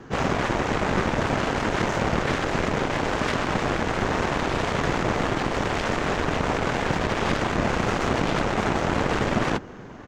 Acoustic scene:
subway